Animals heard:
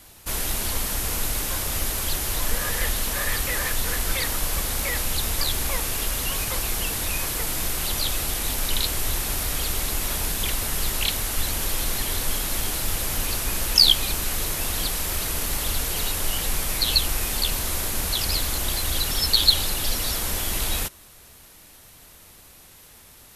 Erckel's Francolin, Hawaii Amakihi